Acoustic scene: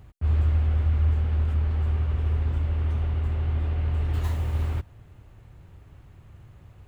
bus